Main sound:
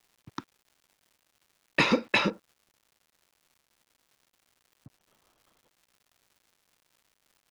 cough